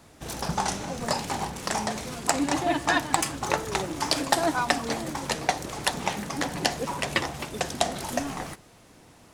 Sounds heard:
livestock and farm animals and working animals, animal